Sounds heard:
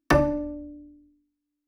bowed string instrument, musical instrument, music